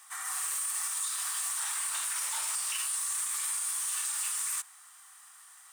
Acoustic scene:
restroom